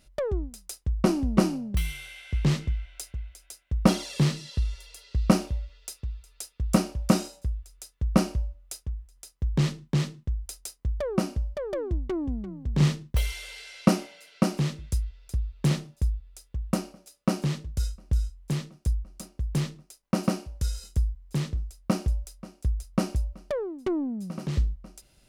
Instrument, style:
drum kit, neworleans